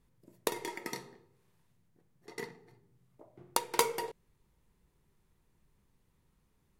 can-falling01
A can falling.
falling, bounce, bouncing, fall, can